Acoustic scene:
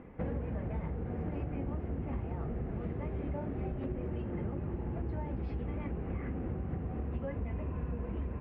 subway